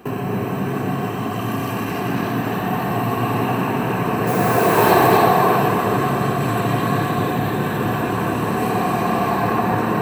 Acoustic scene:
street